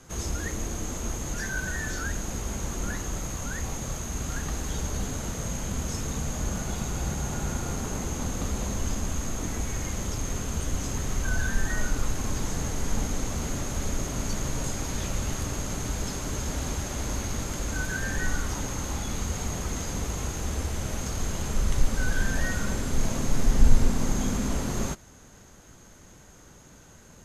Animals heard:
Gray-headed Chachalaca, Long-tailed Manakin, Melodious Blackbird, Rufous-capped Warbler